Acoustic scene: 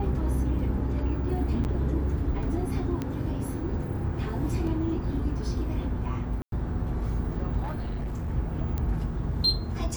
bus